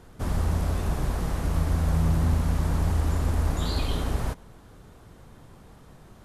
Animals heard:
Red-eyed Vireo